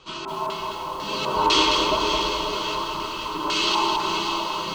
contact mic on satellite dish05
Contact mic on a satellite dish. Rubbing a piece of metal on the satellite dish.
contact-mic, metal, metallic, piezo, scrape, scraping, swish, swishing, tines